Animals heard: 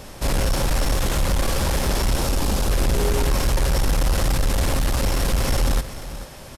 White-tipped Dove